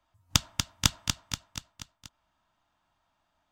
hand clap with effects
this sound started with a simple recording (yeti microphone) of me clapping my hands. I later added effects to it in Ableton.
percussion, clap, beat, effects, drum, delay, body-percussion